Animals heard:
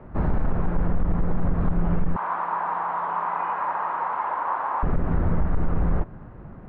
Chestnut-sided Warbler